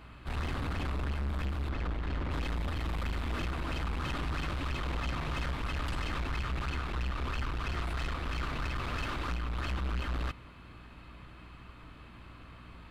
Moorgate - Shop alarm going off
london, background-sound, general-noise, ambiance, field-recording, ambient